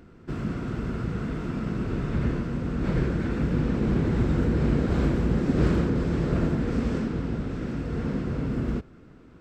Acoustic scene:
subway